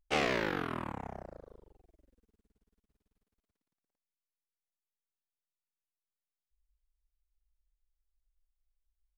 Shutdown small
Granular sounds made with granular synth made in Reaktor and custom recorded samples from falling blocks, switches, motors etc.
granular, noise, synthesis